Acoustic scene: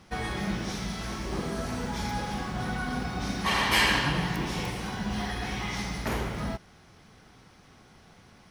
cafe